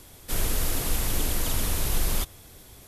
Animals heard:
Warbling White-eye